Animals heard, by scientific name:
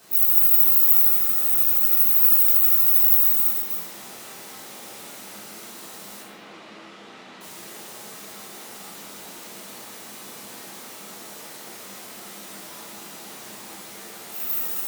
Bicolorana bicolor